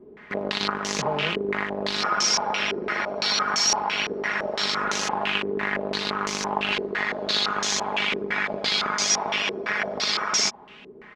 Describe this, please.
Interesting noises in the shortwave 21m band, around 14kHz.
Sounds like digital communications of some sort.
If you have a shortwave receiver, have a look and see if you can hear them.
communication, interesting, noise, radio, short-wave, strange, telecom, transmission, unidentified